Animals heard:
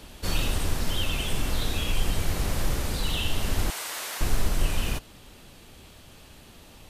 Red-eyed Vireo